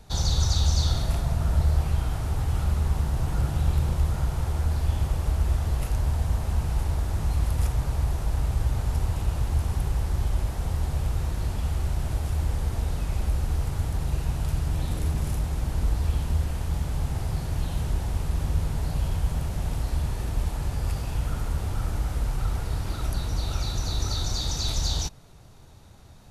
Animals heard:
American Crow, Ovenbird